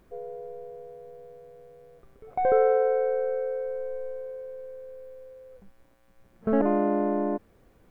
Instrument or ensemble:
electric guitar